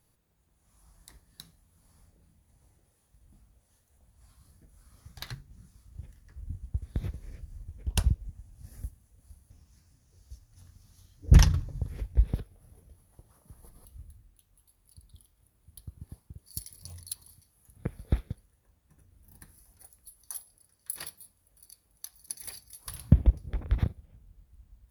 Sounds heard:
door open close, keychain, light switch